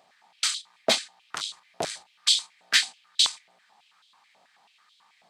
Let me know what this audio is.
recording of a beat from a thomas organ, recorded with an old RCA ribbon Mic to DAT. sampled and looped with a k2000
acoustic, analog, beat, loop